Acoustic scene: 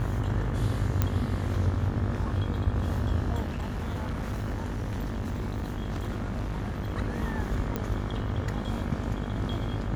park